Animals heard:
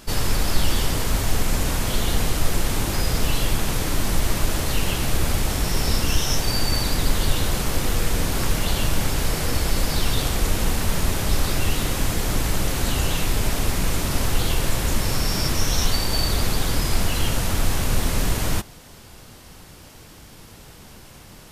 Black-throated Green Warbler, Red-eyed Vireo, Yellow-rumped Warbler